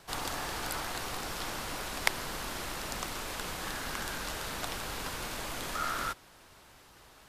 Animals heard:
American Crow